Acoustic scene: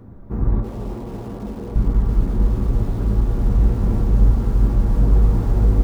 car